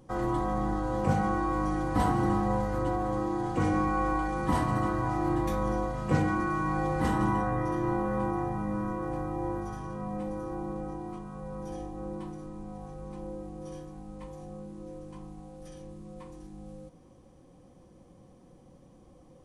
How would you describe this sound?
grandfather's clock
Sound of grandfather clock striking. The sound dies out and then the clock keeps on ticking for a while.
bell, clock, grandfather, grandfather-clock, grandfathers-clock, hour, tac, tic, tick, ticking, time